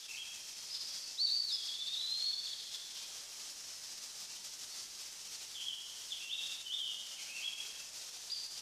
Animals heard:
Eastern Wood pewee, Hairy Woodpecker, Scarlet Tanager